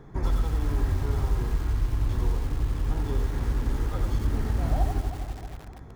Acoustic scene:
car